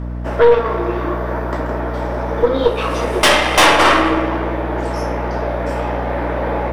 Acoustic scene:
elevator